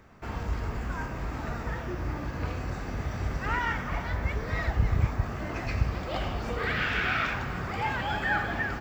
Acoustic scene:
park